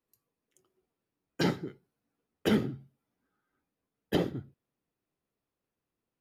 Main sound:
cough